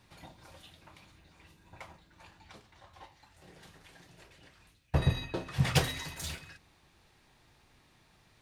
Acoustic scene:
kitchen